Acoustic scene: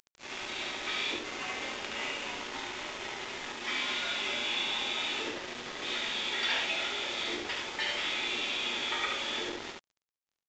subway